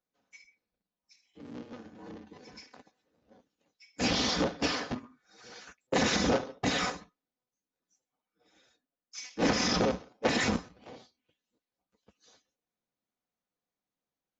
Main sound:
cough